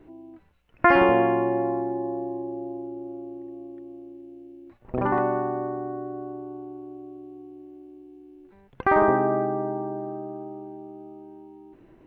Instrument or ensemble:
electric guitar